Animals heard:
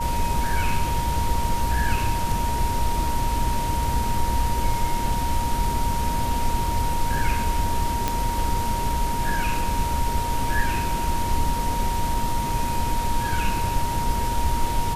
Blue Jay